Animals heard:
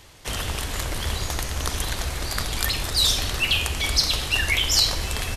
Black-capped Chickadee, Gray Catbird, Red-eyed Vireo